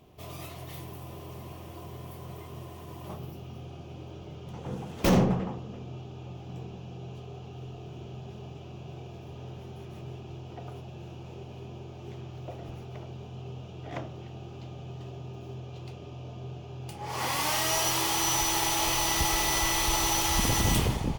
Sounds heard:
door open close, running water